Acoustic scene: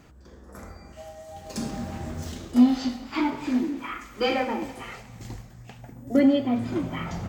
elevator